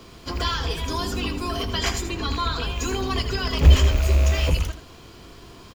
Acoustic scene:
car